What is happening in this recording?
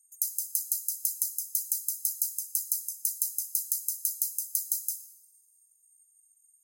hi hat loop
hat, hi, loop